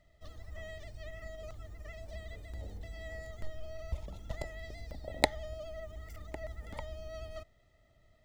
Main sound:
mosquito